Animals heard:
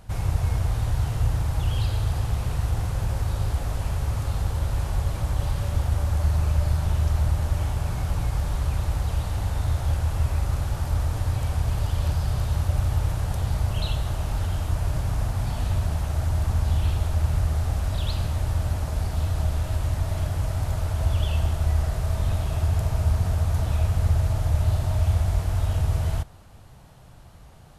Red-eyed Vireo